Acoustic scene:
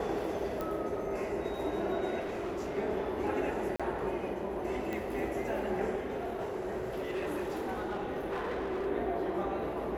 subway station